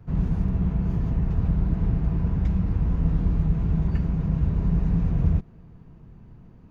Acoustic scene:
car